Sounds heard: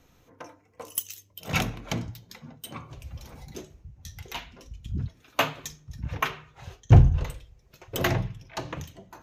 door open close, keychain